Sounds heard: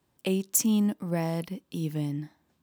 female speech and woman speaking, speech, human voice